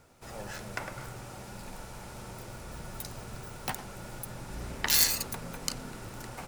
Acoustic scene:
restaurant